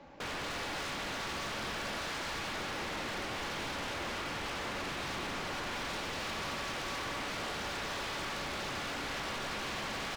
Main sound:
fan